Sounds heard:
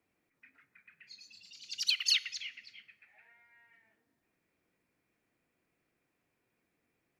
bird, wild animals, animal